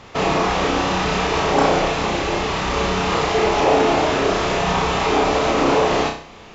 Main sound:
pump